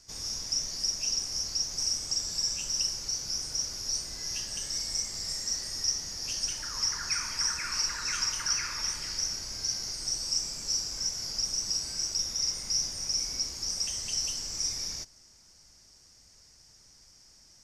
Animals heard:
Black-faced Antthrush, Hauxwell's Thrush, Long-billed Woodcreeper, Thrush-like Wren